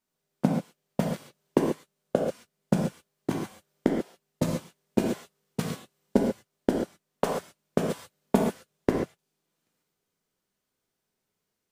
Foosteps sounds, recorded from iphone 5 and edited in Audacity.